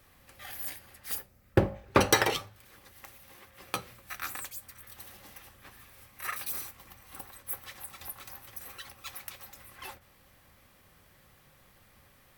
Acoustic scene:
kitchen